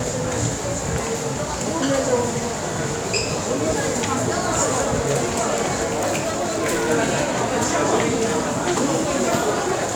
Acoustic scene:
crowded indoor